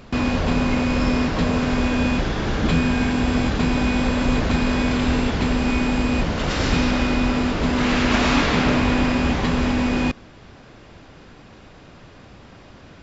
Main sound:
slide rail